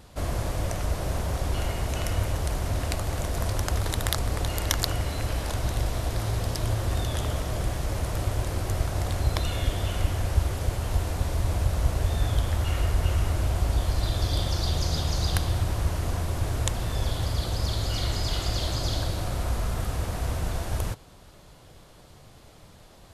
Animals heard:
Black-capped Chickadee, Blue Jay, Ovenbird, Red-bellied Woodpecker